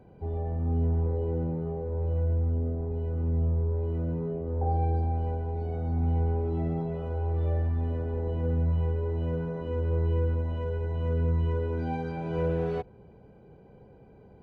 Sci-fi Evolving Soundtrack - Alien Covenent
covenent, dark, epic, theme-music, alien, electro, atmosphere, ambience, theme, cinematic, uplifting, alien-covenent, Orchestral, Symphonic, music, powerful, ridley-scott, sci-fi, science